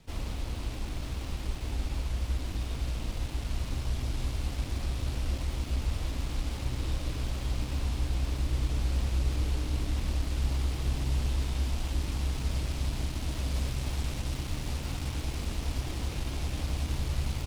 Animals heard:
Black-capped Chickadee